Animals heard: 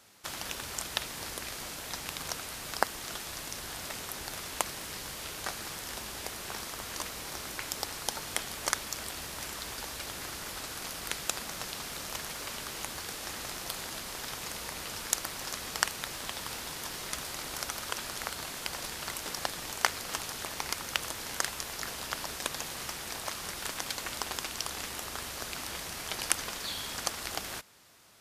Blue-headed Vireo